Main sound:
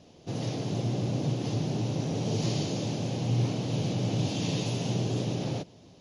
rain